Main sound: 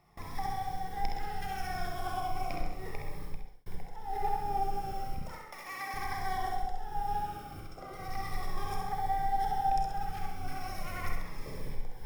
mosquito